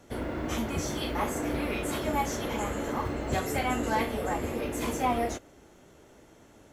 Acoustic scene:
subway